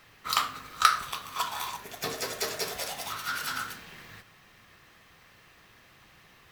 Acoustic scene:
restroom